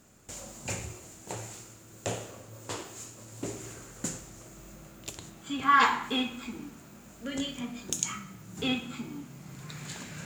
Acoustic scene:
elevator